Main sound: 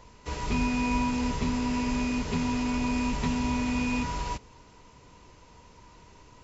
slide rail